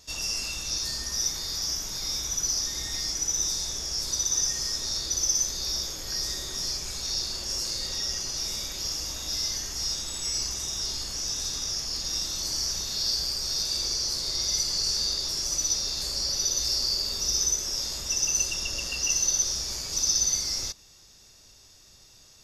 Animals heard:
Hauxwell's Thrush, Little Tinamou